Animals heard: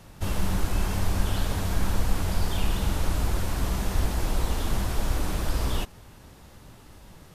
Red-breasted Nuthatch, Red-eyed Vireo